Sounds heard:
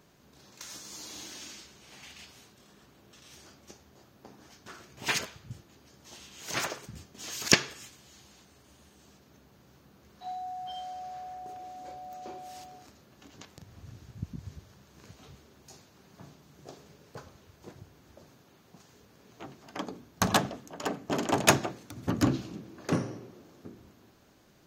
bell ringing, door open close, footsteps